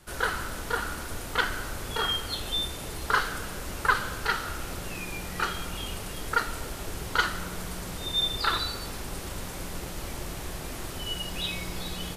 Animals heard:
Common Raven, Hermit Thrush